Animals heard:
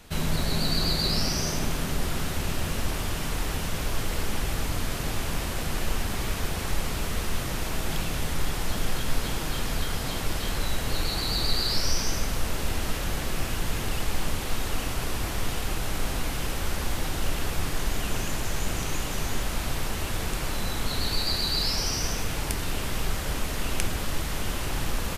Black-and-white Warbler, Black-throated Blue Warbler, Ovenbird